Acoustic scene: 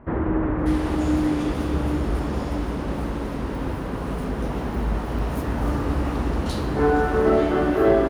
subway station